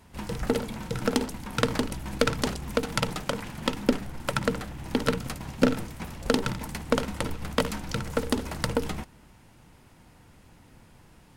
Kalgoorlie Rain for Coral
The rhythm of rain recorded on the back porch of my sisters house in Kalgoorlie. Why? Because she liked it.
Recorded with the Zoom H4. I tried several different mic positions to capture different sound textures and rhythms.
drops, rain